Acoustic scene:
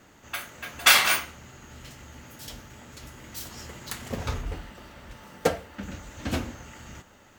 kitchen